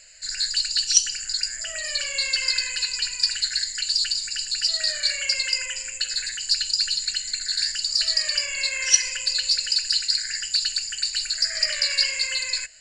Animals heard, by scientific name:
Dendropsophus minutus, Dendropsophus nanus, Leptodactylus podicipinus, Physalaemus albonotatus, Pithecopus azureus